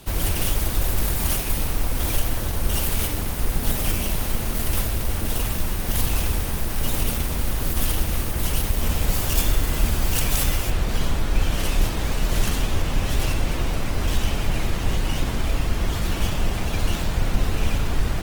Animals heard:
Indigo Bunting, Red-eyed Vireo